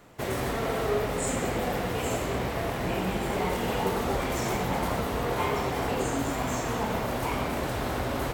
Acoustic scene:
subway station